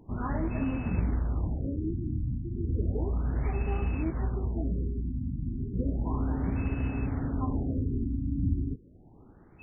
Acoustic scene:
bus